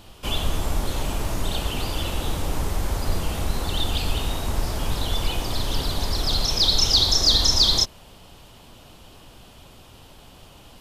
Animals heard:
Eastern Wood pewee, Ovenbird, Red-eyed Vireo